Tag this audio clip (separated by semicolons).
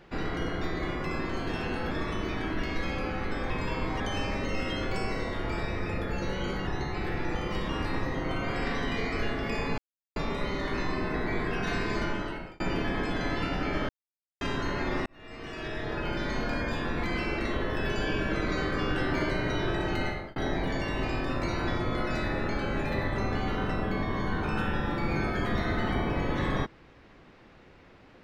image-to-sound; terirsters; shimmer; random; rhodes; samples; sparkle; electric-piano; corsica-s